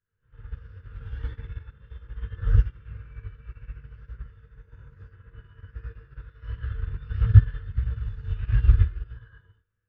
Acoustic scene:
car